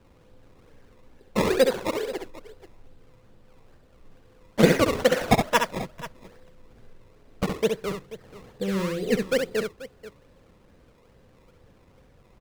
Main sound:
cough